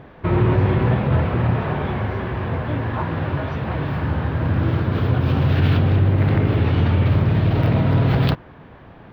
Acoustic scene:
bus